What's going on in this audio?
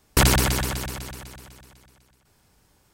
TX81z FX 01
A noisy video-game type hit sound. Created with a Yamaha TX81z FM tone generator.